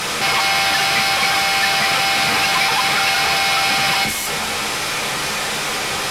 Another digital noise sample produced with Mr Alias2 VST.This makes use of the filter capabilities, the LFO sine wave and also ring modulation between the two main oscillators.The LFO sine wave creates an interesting set of background digital "pings".All in all, to me it sounds like the sound a large alien computer aboard a UFO should make.